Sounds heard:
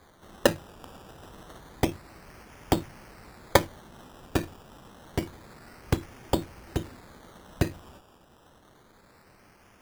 tap